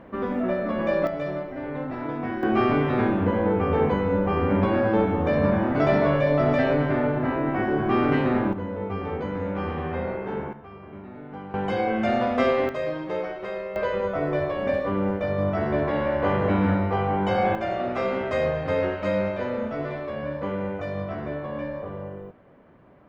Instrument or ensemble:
solo piano